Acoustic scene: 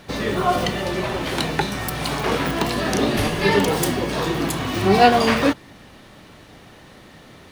restaurant